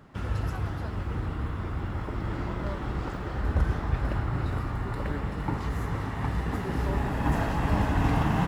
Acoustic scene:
residential area